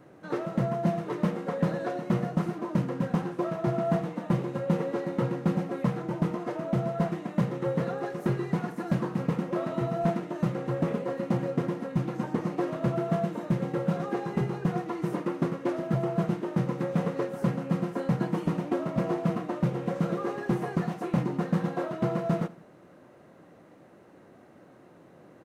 005A 100107 0658-1 MOR TraditionalMusic
Moroccan traditional music (2nd file)
This field recording has been made during a trip in Morocco. A band was performing some traditional Moroccan music for a group of tourists in a small restaurant.
You can hear drums (darbuka and taarija), a string instrument (probably a kind of gumbri, men singing, and in the background, people chatting and eating.
Kindly recorded in September 2015 by Laurence Luce, with a Yamaha pocketrak C24.
Fade in/out applied in Audacity.
drums, taarija, percs, strings, derbuka, ethnic, rhythm, loutar, instruments, voices, field-recording, gumbri, darbuqqa, derbouka, traditional, atmosphere, lotar, darabuka, doumbek, Morocco, men, darbouka, gambri, percussions, guembri, soundscape, music, gembri, darbuka, ambience